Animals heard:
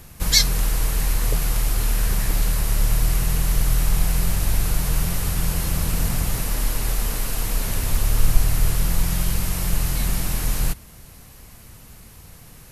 Hawaii Amakihi